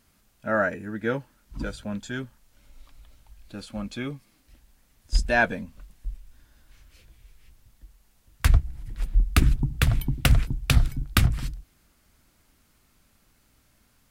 melon-stab-take1
Sounds of a knife stabbing a melon that creates the audio fx of a person being stabbed or attacked with a knife.
knives, stab, sound-effect, fx